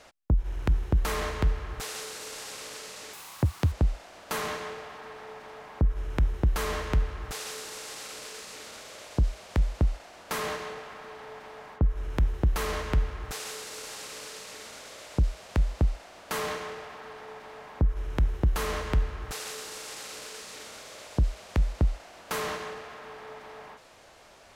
80 bpm doom-industrial groove
background, electronic, industrial, music, rock, score